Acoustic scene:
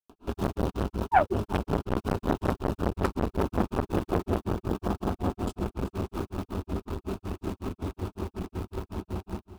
bus